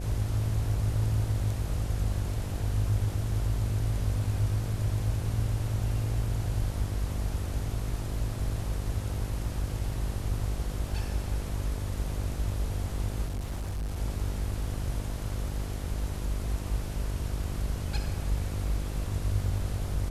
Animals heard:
Cooper's Hawk